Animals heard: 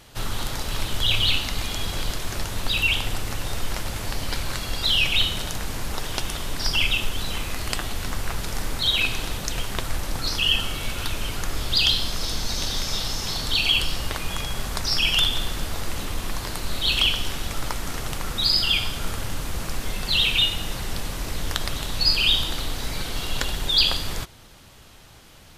American Crow, Black-throated Blue Warbler, Ovenbird, Red-eyed Vireo, Wood Thrush